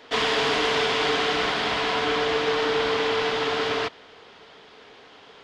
Big air extractor in Santa Caterina market, Barcelona